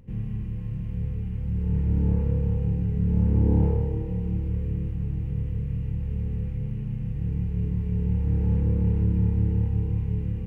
Made with an analog Doepfer modular synth, loudspeakers on top of two resonating barrels with contact microphones. Sound was originally 4-Channel.